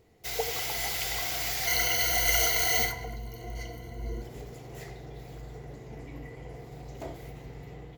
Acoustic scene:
restroom